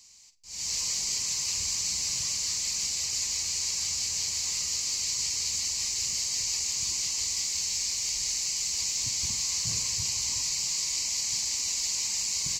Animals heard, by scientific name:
Cicada orni